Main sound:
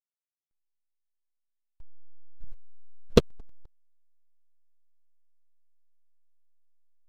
mosquito